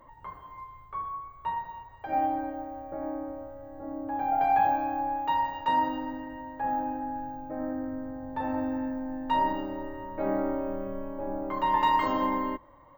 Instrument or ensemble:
solo piano